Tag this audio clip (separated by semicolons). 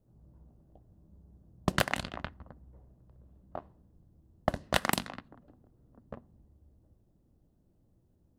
2014; doctor-puigvert; february; mysounds; sonsdebarcelona